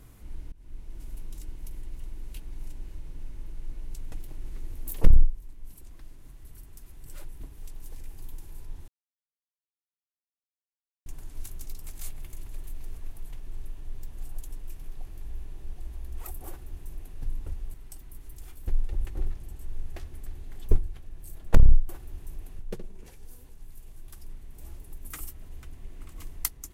A recording of using the drive through ATM. Sorry for the distortion, perfect example of having the levels far too high.